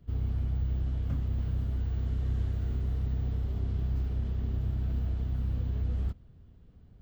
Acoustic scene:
bus